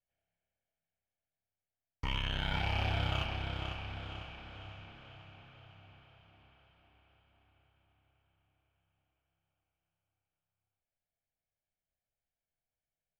devistating synth monstar
a synth done in reason on the thor. only 1 oscilator. ran through formant filter, distortion, flange, phaser,
monster, synth, psytrance, dubstep, harsh, psybient, psybreaks, dnb, drumstep, neurofunk, wobble, reese, darkstep